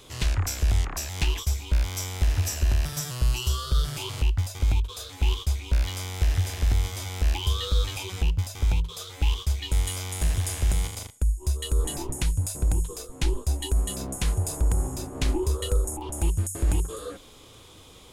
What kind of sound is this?
Vocal Like Beats 3
A beat that contains vocal-like formants.
High-Q, Beat, Complex, Vocal-like